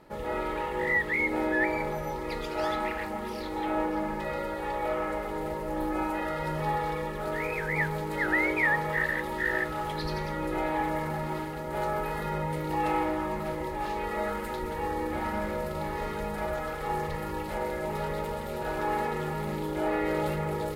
Churchbells Blackbird Watering
Garden bliss, a blackbird
singing, those bells ringing and the sound of watering some plants. All
that was recorded with a Sharp MD-DR 470H minidisk player and the
Soundman OKM II in April 2007.
allotment, blackbird, churchbells, field-recording, garden